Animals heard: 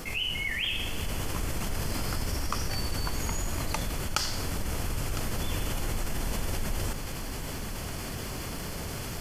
Black-throated Green Warbler, Blue-headed Vireo, Rose-breasted Grosbeak